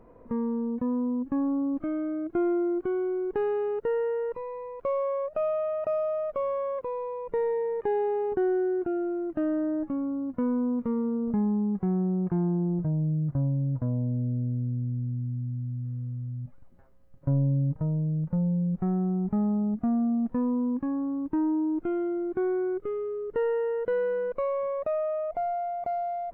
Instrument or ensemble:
electric guitar